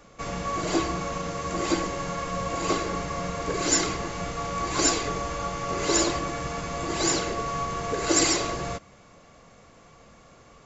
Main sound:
slide rail